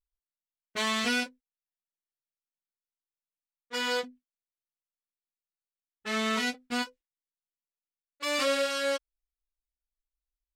14 saxes bL
Modern Roots Reggae 14 090 Bmin A Samples
14, Reggae, Samples